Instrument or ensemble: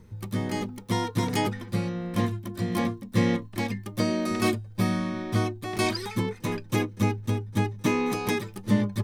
acoustic guitar